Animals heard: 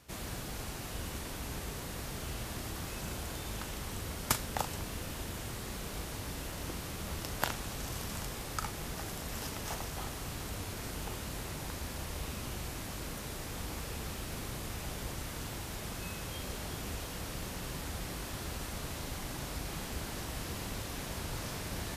Hermit Thrush, Red-eyed Vireo